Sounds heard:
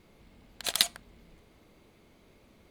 camera, mechanisms